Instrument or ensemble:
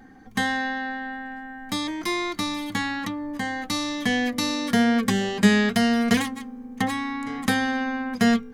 acoustic guitar